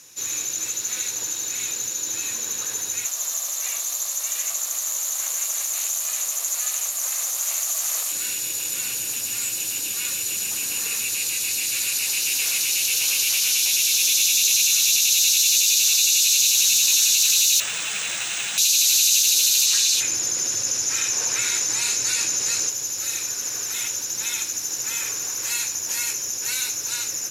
bugs & waves & birds (& low hum from the city)